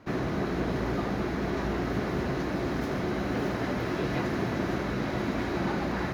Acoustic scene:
subway